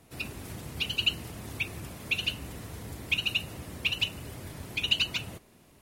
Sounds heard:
bird, wild animals, animal